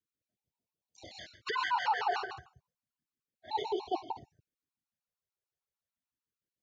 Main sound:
laughter